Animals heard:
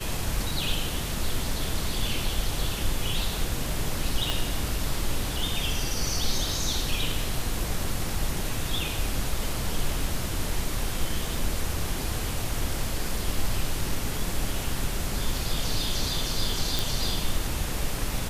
Chestnut-sided Warbler, Ovenbird, Red-eyed Vireo